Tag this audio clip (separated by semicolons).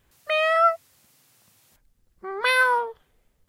kitty; cat; pussy; 3naudio17; animal